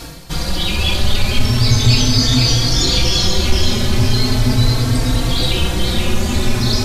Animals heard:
Chestnut-sided Warbler, Indigo Bunting, Mourning Warbler, Pine Warbler, Red-eyed Vireo